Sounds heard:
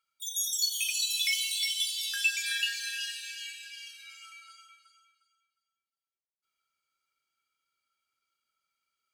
chime, bell